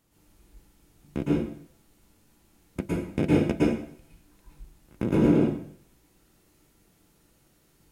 Recorded with my Sony MZ-N707 MD and Sony ECM-MS907 Mic. I created these sounds by rubbing my dry finger across some old painted wood, resulting in a sort of creaky wood type sound. The mic was also rather close to the sound source.
sfx, creak, wood